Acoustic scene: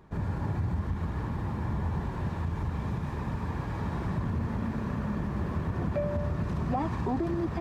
car